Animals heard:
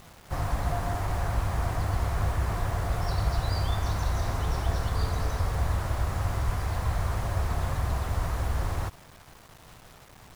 American Goldfinch